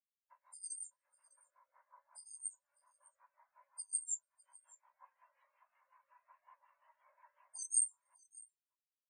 Butcher Bird In Suburbia
bird, field-recording, Australia